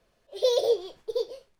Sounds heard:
laughter, human voice